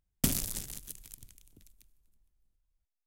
Stretch noise with percussive envelope
I stretched out a dried up elastic band en gave it a percussive envelope. Interesting for Convolution techniques.